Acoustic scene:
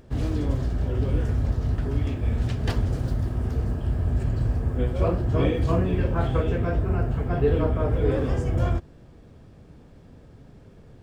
crowded indoor